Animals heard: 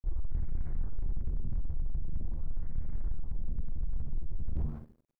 American Robin, Blue-headed Vireo, Scarlet Tanager